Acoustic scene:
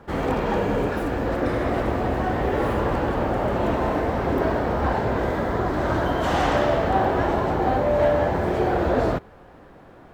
crowded indoor